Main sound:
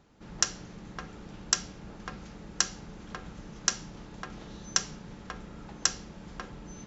valve